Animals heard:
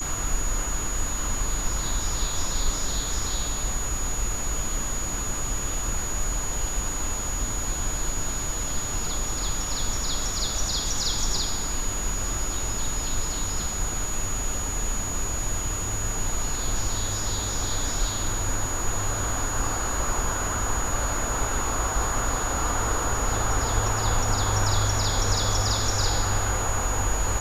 Ovenbird